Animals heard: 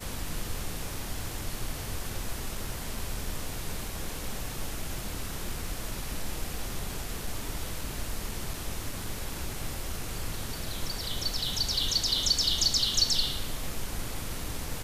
Ovenbird